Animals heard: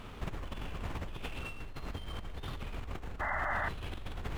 Hermit Thrush, Ovenbird, Red-eyed Vireo